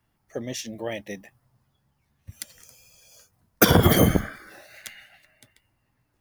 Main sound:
cough